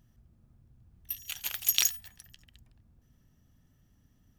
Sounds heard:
keys jangling, domestic sounds and home sounds